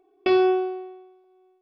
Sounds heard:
piano, keyboard (musical), musical instrument, music